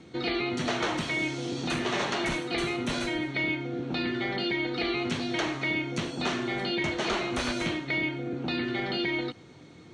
random voice memos